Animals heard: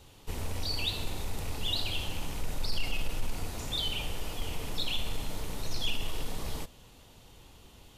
Red-eyed Vireo